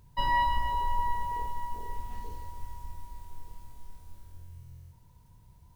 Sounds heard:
piano, keyboard (musical), musical instrument, music